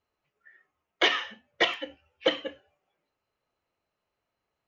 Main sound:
cough